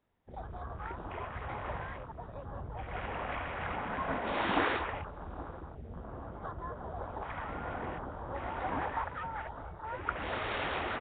vacation beach1
beach, coast, field-recording, japan, japanese, ocean, sea, seaside, shore, summer, surf, vacation, water, wave, waves